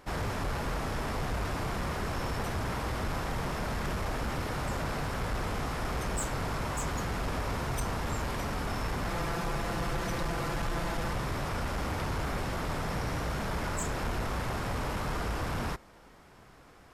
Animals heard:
unidentified bird